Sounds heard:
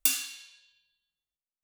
hi-hat, cymbal, percussion, musical instrument, music